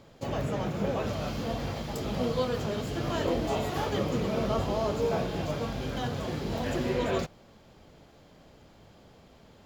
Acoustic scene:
crowded indoor